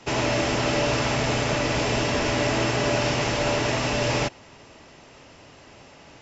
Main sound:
fan